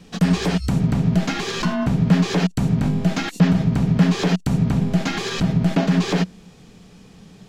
VST slicex combination + FL studio sequencer + db glitch effect vst
+ a hit hat (amen break) additional